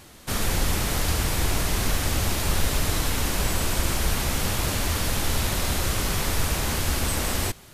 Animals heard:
Golden-crowned Kinglet, Mountain Chickadee